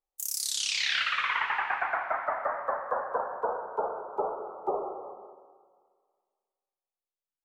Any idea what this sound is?
Classic time slow down sound effect created in FL Studio using a hi-hat sound effect and a reverb filter.